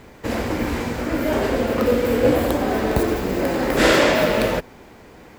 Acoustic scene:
subway station